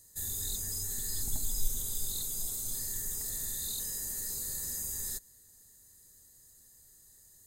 Recorded at Choco, Colombia